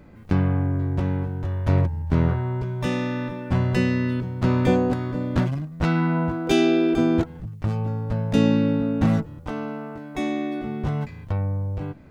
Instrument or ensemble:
acoustic guitar